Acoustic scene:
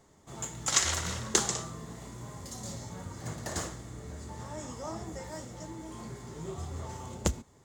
cafe